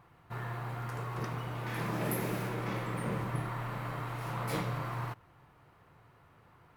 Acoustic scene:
elevator